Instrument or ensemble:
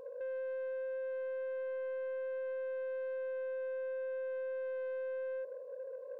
french horn